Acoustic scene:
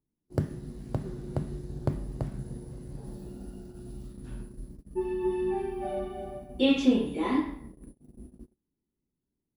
elevator